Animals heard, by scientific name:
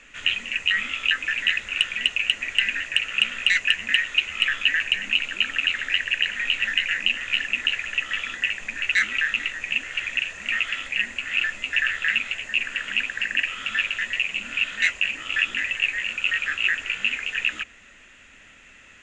Boana bischoffi, Leptodactylus latrans, Scinax perereca, Sphaenorhynchus surdus